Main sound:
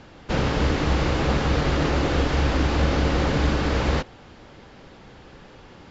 fan